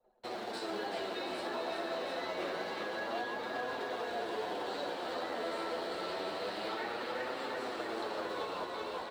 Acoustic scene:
crowded indoor